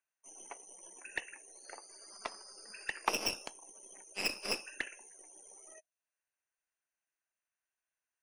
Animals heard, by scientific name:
Dendropsophus minutus, Leptodactylus podicipinus, Physalaemus albonotatus